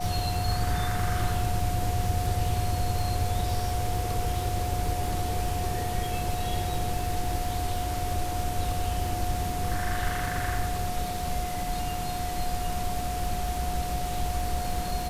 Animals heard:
Black-throated Green Warbler, Hairy Woodpecker, Hermit Thrush, Red-eyed Vireo